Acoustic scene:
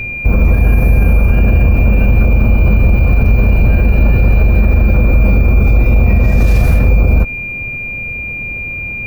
bus